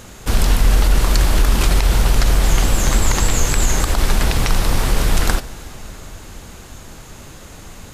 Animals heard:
Black-and-white Warbler